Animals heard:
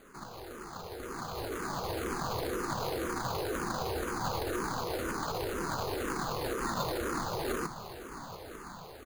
Canada Goose